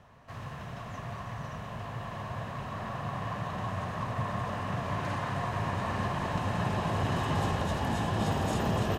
Tram in Norrköping, Sweden.